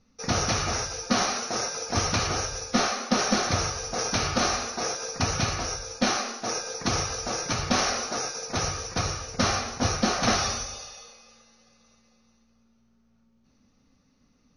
ELECTRONIC MONSTER BEAT
I recorded this on my Roland electronic patch 'Monster' right off the Roland cube monitors to my Yamaha Pocketrak recorder. Thanks. :^)
Beat, Drums, Electronic, Rock, Roland, TD7